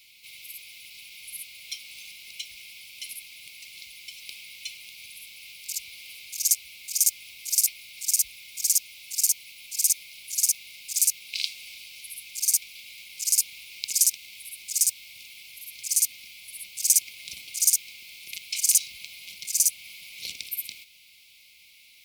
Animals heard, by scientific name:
Pholidoptera aptera